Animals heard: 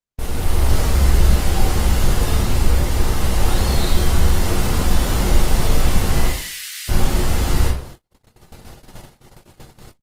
Eastern Wood pewee